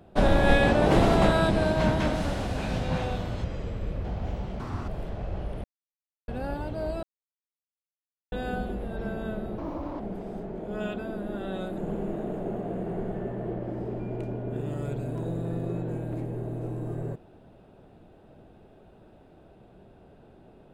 A man singing with the sounds of the on coming train/ subway car, and mumbling along with the naturally amplified sound of the over head fluorescent lamps.